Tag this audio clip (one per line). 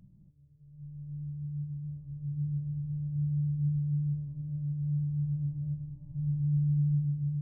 multisample
ambient
drone
atmosphere